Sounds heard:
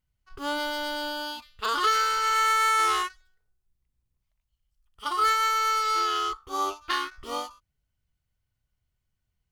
harmonica, musical instrument, music